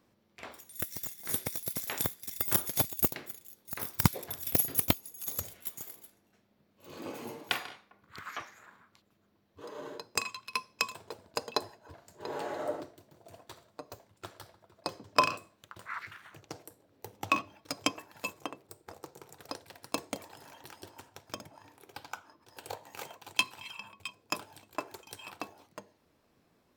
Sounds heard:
cutlery dishes, footsteps, keyboard typing, keychain